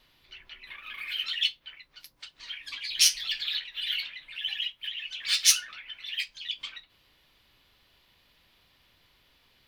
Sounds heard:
chirp and tweet, bird vocalization and bird call and bird song, bird, wild animals, animal